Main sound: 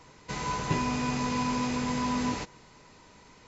slide rail